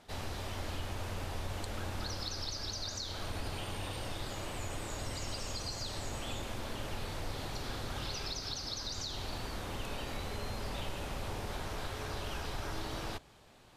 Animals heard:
Black-and-white Warbler, Chestnut-sided Warbler, Eastern Wood pewee, Golden-crowned Kinglet, Ovenbird, Red-eyed Vireo